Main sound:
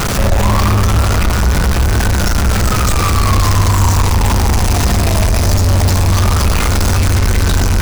siren